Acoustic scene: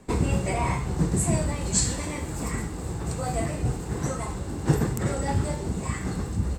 subway